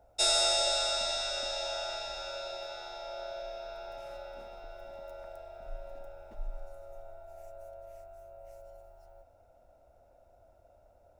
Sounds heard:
crash cymbal, cymbal, percussion, musical instrument, music